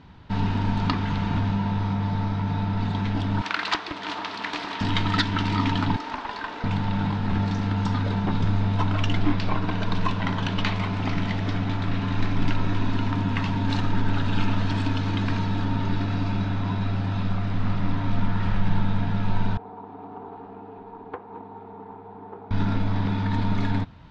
While shooting on location I was able to record some pretty squelchy sounds during a faggot making process.
I couldn't quite get the microphone where I wanted as camera was pretty insistent on not moving but these were recorded using a Sennheiser MKH416 shotgun microphone. A cardioid would've been better as the room had a lot of reverb. Next time maybe...